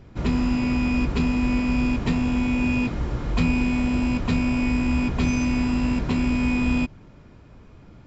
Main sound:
slide rail